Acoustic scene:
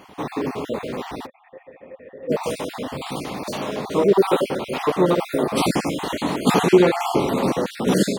subway station